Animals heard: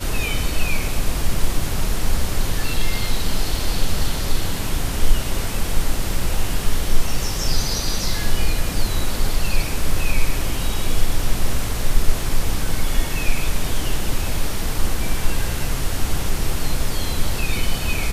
Black-throated Blue Warbler, Chestnut-sided Warbler, Ovenbird, Tufted Titmouse, Wood Thrush